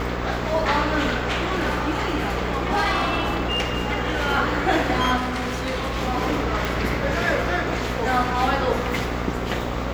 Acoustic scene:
subway station